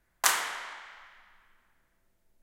Clap at Two Church 5
Clapping in echoey spots to map the reverb. This means you can use it make your own convolution reverbs
bang, clap, convolution-reverb, impulse-response, reflections, reverb, room, spaces